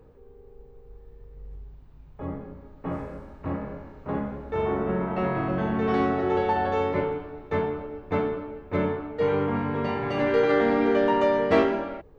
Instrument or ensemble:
solo piano